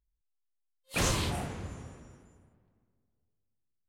FUN-EXPLOSION01
A fun hit I used for several "instant" explosions in 2D animation.
bam, bang, boo, boom, cracker, explode, explosion, explosive, glitter, gun, july, kaboom, pop, pow, shot, tnt, xplode